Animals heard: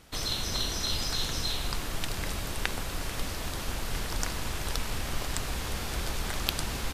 Ovenbird